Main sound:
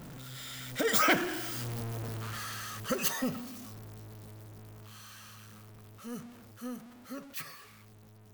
sneeze